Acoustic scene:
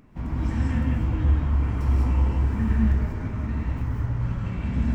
bus